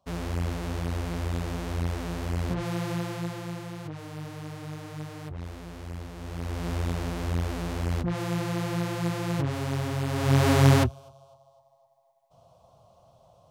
dnb reese
Traditional Drum&Bass (dnb) reese synth made in Absynth 4